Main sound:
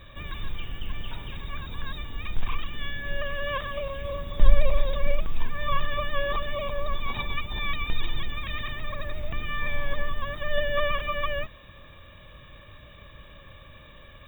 mosquito